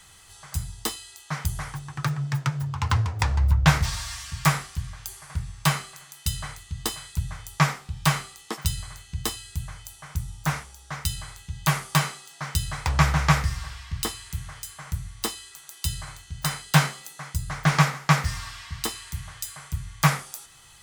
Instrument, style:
drum kit, funk